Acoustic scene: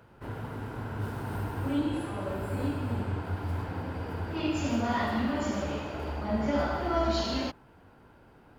subway station